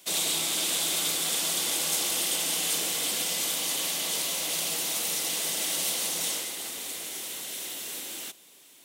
20160302 06.ushuaia.train
Tourist train arriving to station, some talk in background. Recorded near Tren del Fin del Mundo (Tierra de Fuego National Park, Argentina), using Soundman OKM capsules into FEL Microphone Amplifier BMA2, PCM-M10 recorder.
field-recording, railway, train, traffic, station